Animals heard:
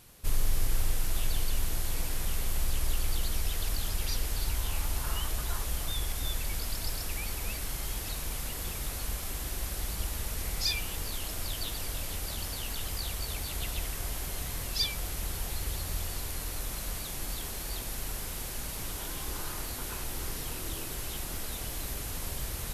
Eurasian Skylark, Hawaii Amakihi